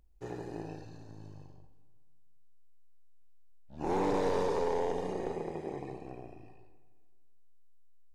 My angry voice screams/shouts slowed down to 50% and added a bit of reverb.
Recorded with Zoom H2. Edited with Audacity.